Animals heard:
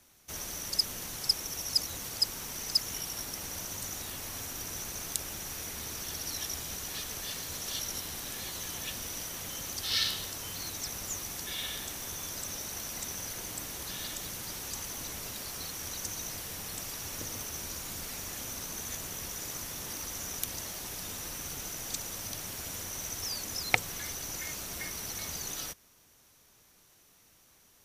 Egyptian Goose